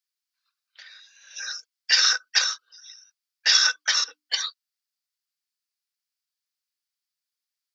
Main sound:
cough